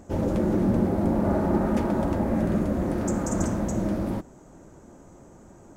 City garden in the rain
Sunday morning in the garden. The rain comes and goes, you can hear different birds, traffic passing and a plane flies over.
Olympus LS-5, internal mics, deadcat
aeroplane, ambience, birds, city, field-recording, garden, plane, rain, traffic